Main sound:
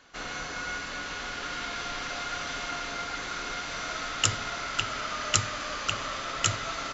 valve